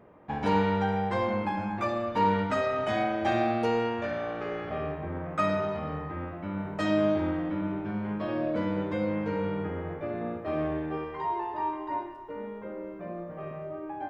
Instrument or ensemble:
solo piano